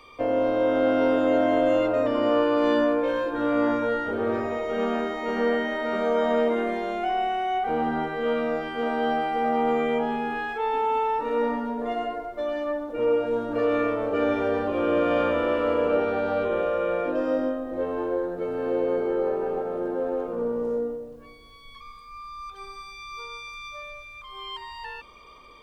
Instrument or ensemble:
wind octet